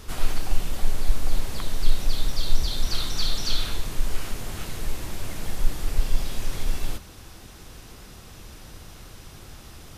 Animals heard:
Ovenbird, Yellow-bellied Sapsucker